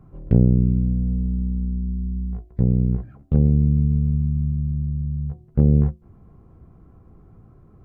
Dark loops 051 bass dry version 1 80 bpm
80, 80bpm, bass, bpm, dark, loop, loops, piano